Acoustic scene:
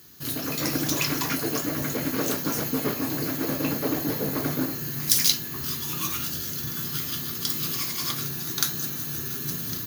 restroom